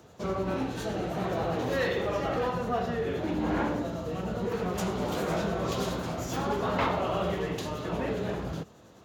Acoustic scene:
crowded indoor